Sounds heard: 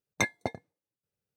chink and clink, glass